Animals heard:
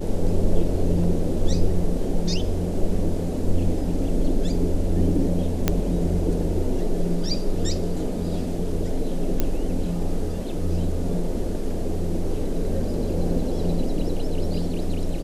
Hawaii Amakihi